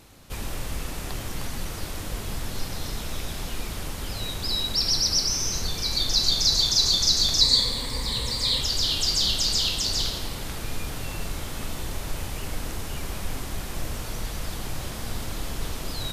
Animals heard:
Black-throated Blue Warbler, Hermit Thrush, Mourning Warbler, Ovenbird